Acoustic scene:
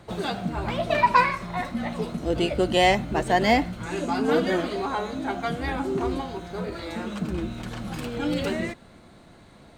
crowded indoor